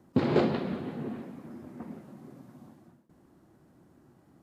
A distant firework sound amplified using Audacity. Location: The Castle, Neutral Bay, close to the wharf, Sydney, Australia, 15/04/2017, 16:56 - 21:11.